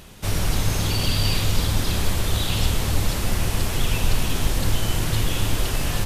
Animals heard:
Black-throated Green Warbler, Ovenbird, Red-eyed Vireo